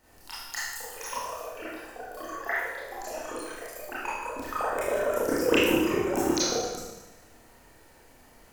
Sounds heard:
liquid